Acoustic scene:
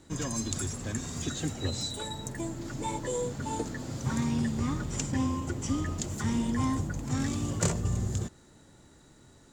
car